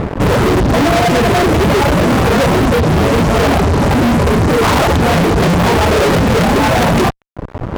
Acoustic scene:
cafe